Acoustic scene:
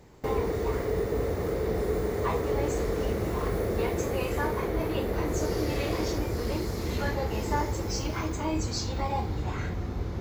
subway